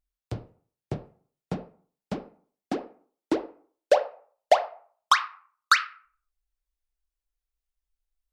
Synth Bubbles
Synthesized bubble sounds of ascending pitch, dry and rhythmically placed for easy chopping. Synth1 VST and compression / EQ used.
pop, bubbles